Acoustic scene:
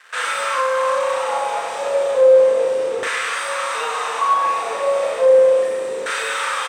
cafe